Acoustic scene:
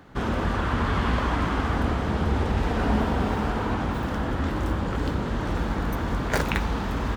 residential area